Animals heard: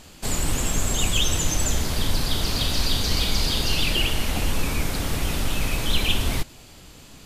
Black-and-white Warbler, Ovenbird, Red-eyed Vireo, Rose-breasted Grosbeak